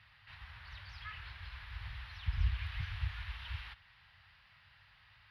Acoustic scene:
park